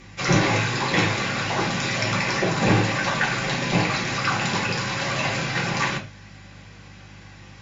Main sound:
pump